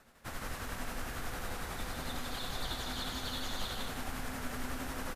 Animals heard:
Ovenbird